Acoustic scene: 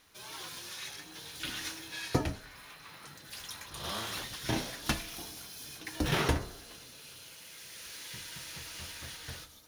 kitchen